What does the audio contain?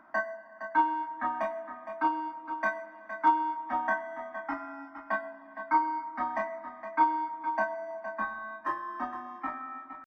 Moving Light
This is the sound of light trying to find it's emotions finding it's self of what it really is,like why am i blue or why am i red or orange.
light, piano, synth, synthesise